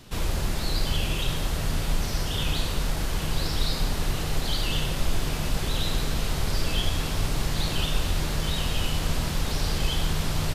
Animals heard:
Red-eyed Vireo